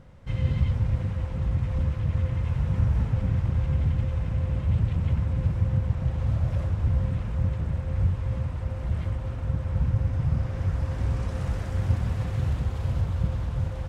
autopista regional del centro, viento fuerte, carros
Sound recorded in the "Regional Center Highway" between the city of Maracay and the city of Caracas. Inside a NIVA, with an sennheisser mkh416 looking out the car window. The wind strikes the mic hard! record it for experimental purposes!! Enjoy
cars, doppler, fast, field-recording, highway, trafic, velocity, wind